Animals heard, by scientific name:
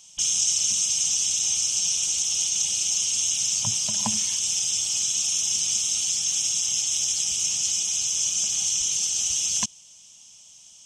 Cicada barbara